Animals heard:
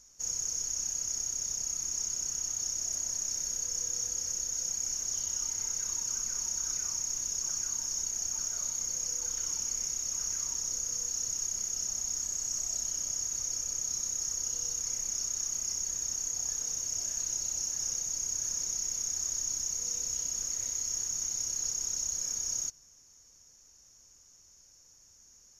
Gray-fronted Dove, Great Antshrike, Thrush-like Wren, unidentified bird